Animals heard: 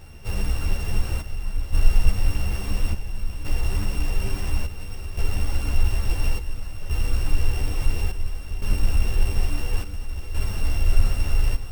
American Goldfinch